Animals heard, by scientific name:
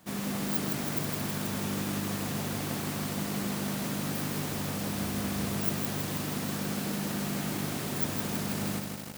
Tessellana orina